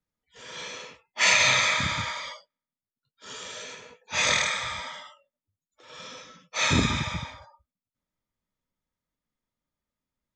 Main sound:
sigh